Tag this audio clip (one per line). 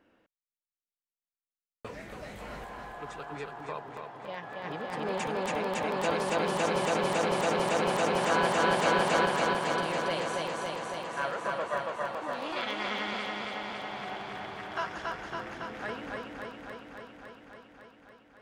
Hilary
Political
Wappaapahaha